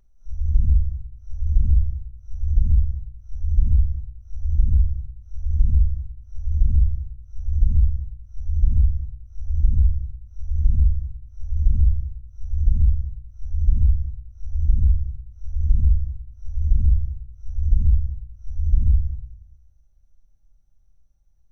Dinosaur Heart Beat from wind sound record use Zoom H1 2013.
dinosaur, dragon, heart